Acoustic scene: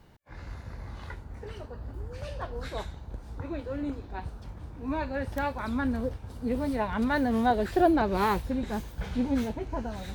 park